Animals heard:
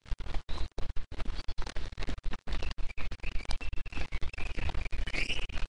Hawaii Amakihi, Omao, Red-billed Leiothrix